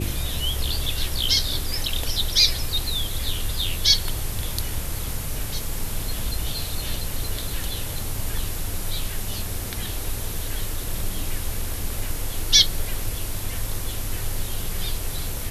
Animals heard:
Eurasian Skylark, Hawaii Amakihi